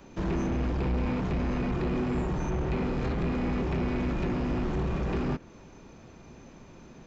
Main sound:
slide rail